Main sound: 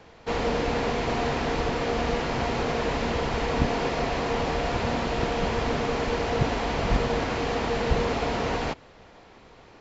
fan